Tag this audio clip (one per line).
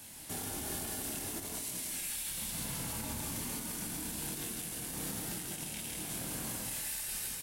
concrete
spray